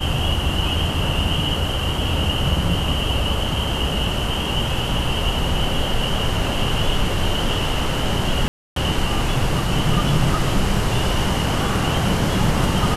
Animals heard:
Canada Goose